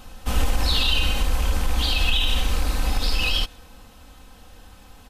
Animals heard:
Northern Parula, Red-eyed Vireo